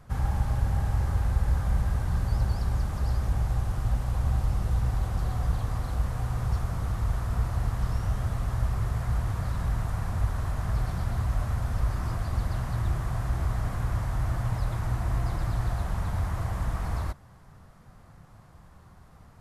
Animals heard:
Yellow Warbler